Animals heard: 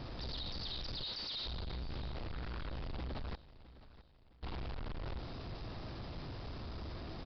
Ovenbird